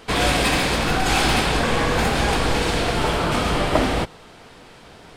AMB OfficeMallEmbarc Tscm0033
Ambience recorded in a semi-open office type mall; escalator sound in background; people walking by, rolling carts by. Recorded on TascamD40 with internal mic